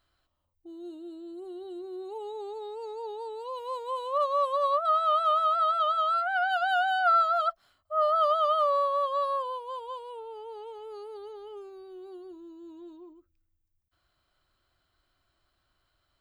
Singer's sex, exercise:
female, scales